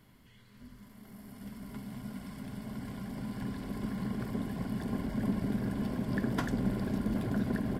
kettle quickboil
Sound of a flat plate kettle coming to the boil after recently being boiled, microphone pointing towards the spout - featuring clear bubbling and fizzing of boiled water.
Recorded using a Zoom H1 with the built in stereo microphones.
boil, coffee, field-recording, kettle, kitchen, tea